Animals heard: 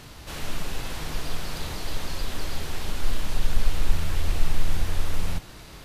Ovenbird